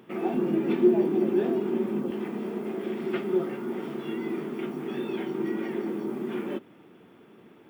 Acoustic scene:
park